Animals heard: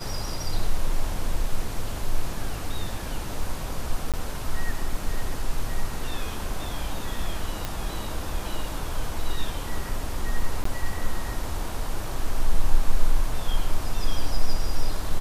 Blue Jay, Yellow-rumped Warbler